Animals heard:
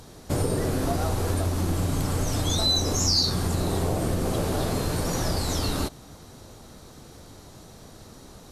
Rufous-collared Sparrow